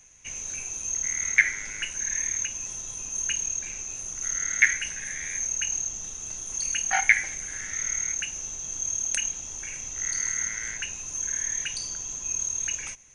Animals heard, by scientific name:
Boana raniceps, Leptodactylus podicipinus, Pithecopus azureus